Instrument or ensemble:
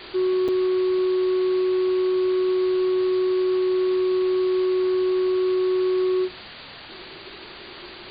renaissance organ